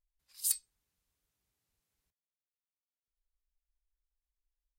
Sword Unsheathed
sword being pulled from its sheath.
Recordists Peter Brucker / recorded 4/21/2019 / shotgun microphone / pipe and scrap metal